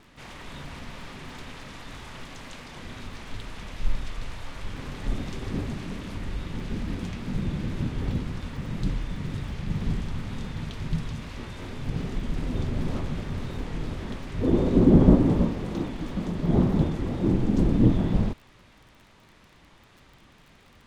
A strong thunder storm passes over the island of Bermuda in the Atlantic Ocean at 4:00am. Ten thunderbolts of varying intensity can be heard against a backdrop of falling rain and singing treefrogs. Useful for tropical sounding rain storm.
deluge, downpour, field-recording, lightning, nature, rain, rain-storm, storm, thor, thunder, thunder-storm, thunderstorm, tree-frogs, tree-frogs-singing, tropical, tropical-thunder, tropical-thunder-storm, weather